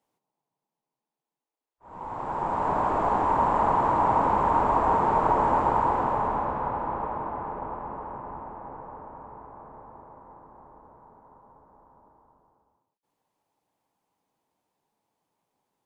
Manufactured Wind Effect. Pink noise with a Low Pass Filter and Reverb Effects
air, blow, generated, noise, wind